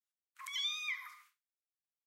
sound of Kitty